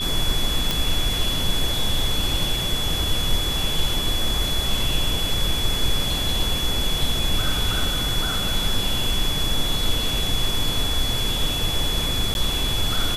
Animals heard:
American Crow, Red-eyed Vireo